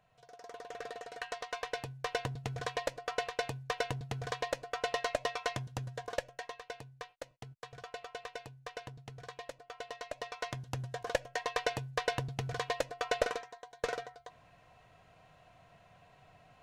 Arabic rythm
Arab, Rythm, Arabic